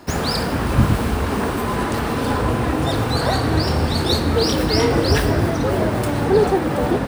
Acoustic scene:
residential area